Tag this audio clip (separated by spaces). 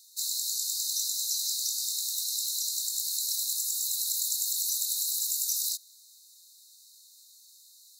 ambience clean crickets day field-recording forest high-frequency insects jungle nature stereo